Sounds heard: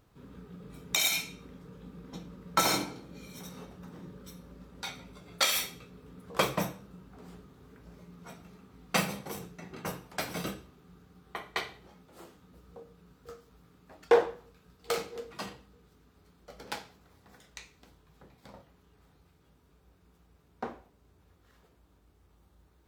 cutlery dishes